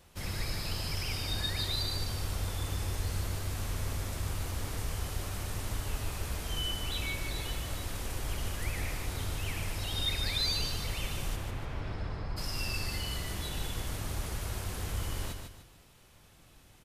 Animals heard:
Black-headed Grosbeak, Hermit Thrush, Orange-crowned Warbler